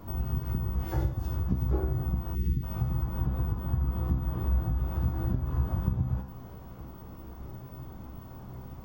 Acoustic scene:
elevator